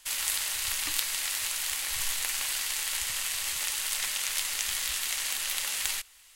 !rm frying food2
Cooking some food recorded with Zoom H4n recorder.
cook, cooking, fire, food, fry, frying, heat, pan, steak, stove